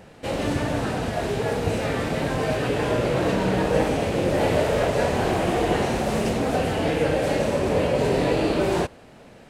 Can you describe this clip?
Medellin Metro Outside Walla FormatA
Walla from outside of a Medellin's metro station Ambisonics Format A. Recorded with Zoom H3-VR.